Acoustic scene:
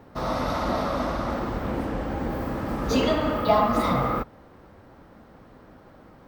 subway station